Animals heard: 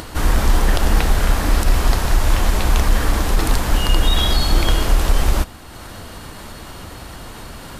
Hermit Thrush